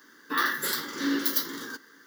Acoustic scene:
elevator